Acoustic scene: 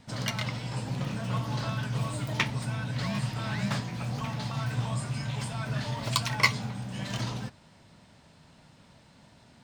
restaurant